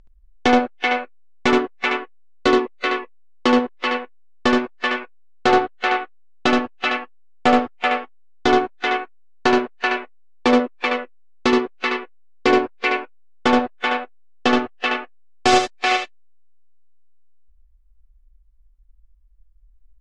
ae synthChordStab stereoToMono 120bpm
120 bpm. Key unknown. Created in Reason.
chord, chord-stab, synth